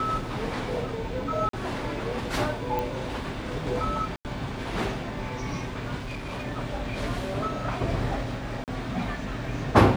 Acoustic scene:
crowded indoor